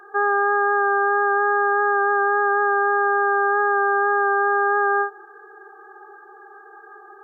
This is an (electronic) atmosphere processed in SuperCollider
processed, supercollider